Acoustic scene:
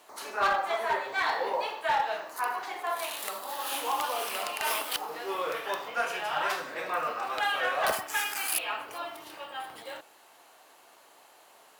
crowded indoor